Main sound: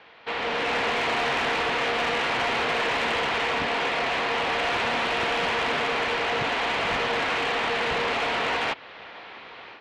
fan